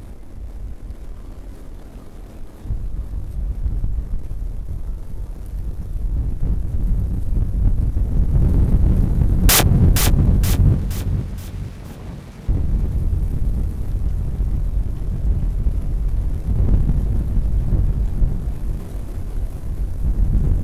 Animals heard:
Canada Goose